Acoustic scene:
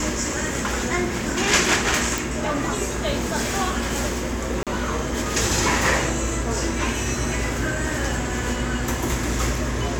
restaurant